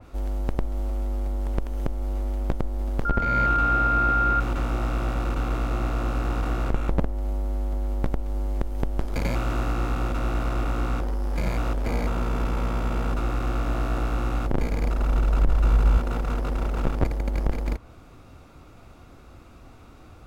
Phone Circuitry
An LG G2 hooked up to my DR-01 and messed around with. Weird sounds.
interference, phone, hum, glitch, electronic, buzz, noise, lo-fi, digital